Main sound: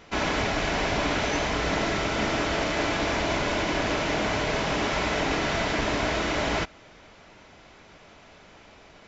fan